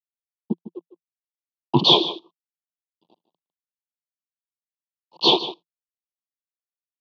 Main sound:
sneeze